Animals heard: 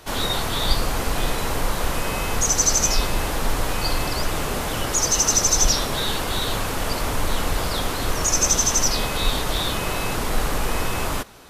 Dusky Flycatcher, Mountain Chickadee, Mountain Quail, Red-breasted Nuthatch